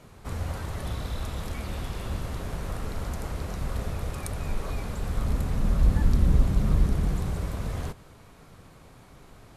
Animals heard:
Canada Goose, Northern Cardinal, Tufted Titmouse